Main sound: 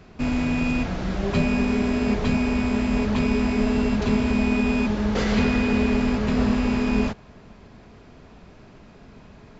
slide rail